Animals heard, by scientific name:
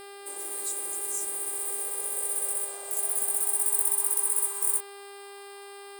Tettigonia viridissima